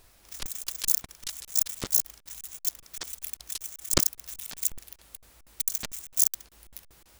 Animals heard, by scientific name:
Stauroderus scalaris